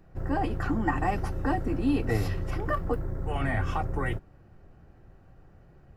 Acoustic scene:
car